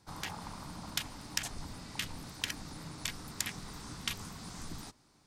Part of my late morning walk on August 31 with my long fiberglass NFB white cane, 3 block lengths of walking around the block. It starts on a broken sidewalk mostly covered by grass, so my cane is quiet. Then I hit normal sidewalk a bit before I turn on the first of 2 brick streets. At about 03:00 you start to hear some traffic on the busier of the 2 brick streets. They're not yellow brick roads, but Atchison Kansas is known for them. Birds, crickets, daytime cicadas and my cane hitting different things like sidewalk, leaves near the edge of the sidewalk, a big square trash can, and at 04:39, the top of a low brick wall which at 04:52 I sit down on for a minute. Some sort of heavy machinery can be heard in the far distance. I get back up and continue walking. I clip the recording just before I hit a rough spot that rattles my mic. Just before that a dog is barking in the distance.
Atchison, atmosphere, barking, birds, blind, breathing, brick-road, brick-street, brick-wall, cicadas, city, crickets, dog, fiberglass, field-recording, footsteps, Kansas, leaves, light-wind, neighborhood, shoes, small-town, soundscape, summer, tennis-shoes, traffic, visually-impaired, walk, walking, white-cane